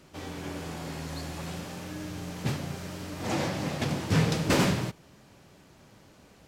construction mini backhoe alley cuba